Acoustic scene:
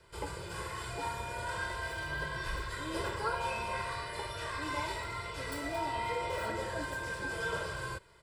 cafe